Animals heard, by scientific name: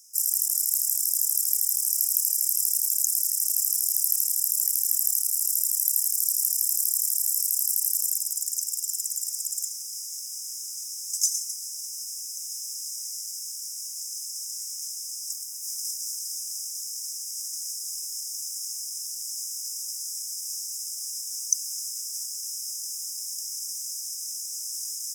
Conocephalus fuscus